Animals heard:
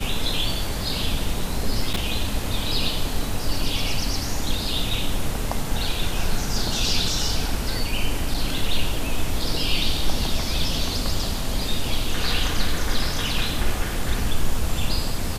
Black-throated Blue Warbler, Chestnut-sided Warbler, Eastern Wood pewee, Golden-crowned Kinglet, Ovenbird, Red-eyed Vireo